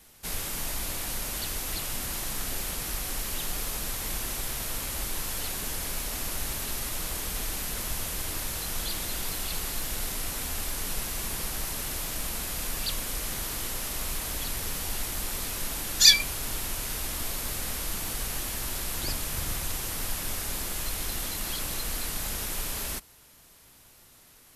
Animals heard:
Hawaii Amakihi, House Finch